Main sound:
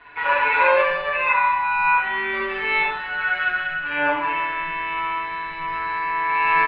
violin